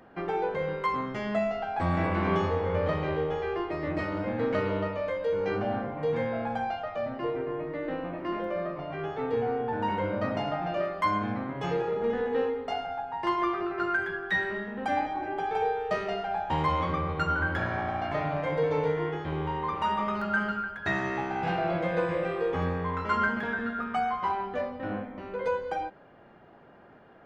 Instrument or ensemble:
solo piano